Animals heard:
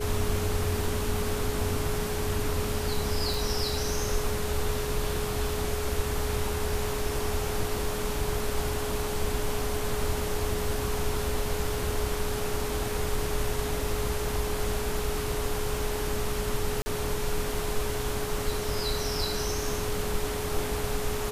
Black-throated Blue Warbler, Brown Creeper